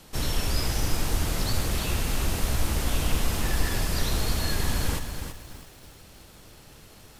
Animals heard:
Black-throated Green Warbler, Blue Jay, Red-eyed Vireo